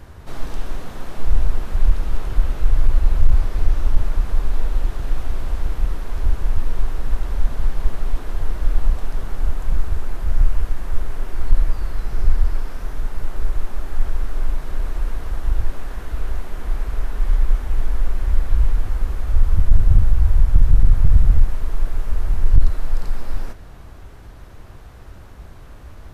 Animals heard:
Black-throated Blue Warbler